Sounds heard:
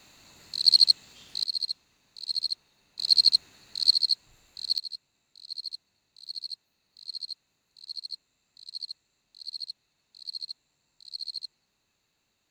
cricket, insect, wild animals, animal